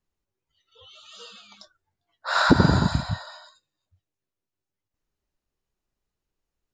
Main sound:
sigh